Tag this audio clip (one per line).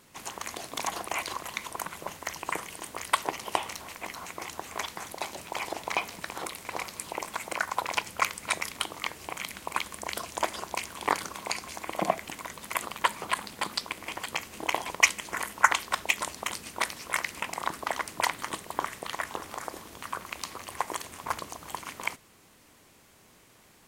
fieldrecording
field-recording